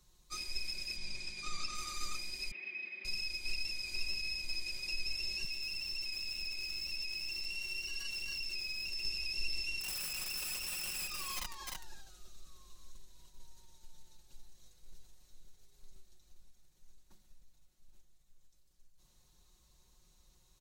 I was making sound fx for a comedy sketch and wanted a whistling kettle.I'd just bought one for my own kitchen so here it is!.Coming to the boil, whistling and then quietening down as the gas is switched off.
cooking, kettle, boiling, kitchen